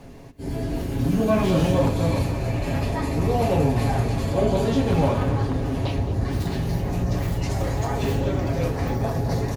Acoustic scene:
crowded indoor